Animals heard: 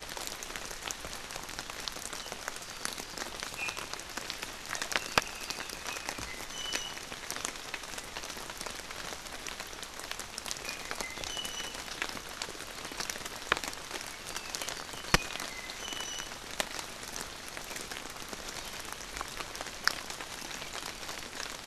Apapane, Iiwi